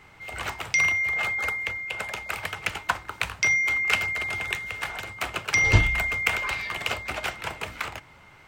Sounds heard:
door open close, keyboard typing, phone ringing